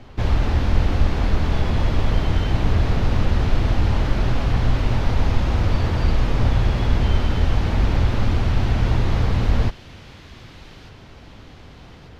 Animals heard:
Black-capped Chickadee, Black-throated Green Warbler